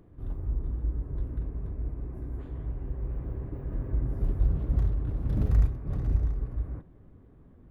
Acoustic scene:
car